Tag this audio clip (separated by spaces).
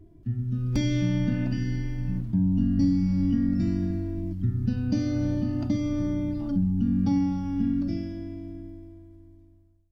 acoustic calm charisma guitar